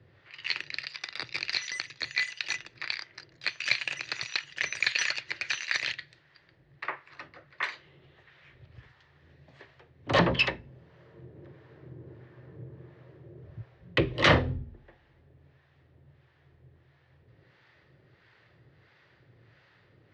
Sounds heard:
door open close, keychain